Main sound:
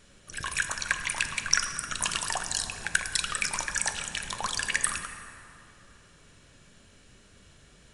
stream or river